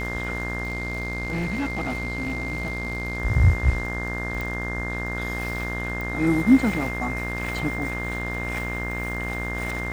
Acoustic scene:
park